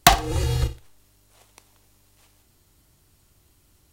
The dungeon drum set. Medieval Breaks
amen, dragon, medievally, idm, dungeons, rough, breaks, breakcore, breakbeat, medieval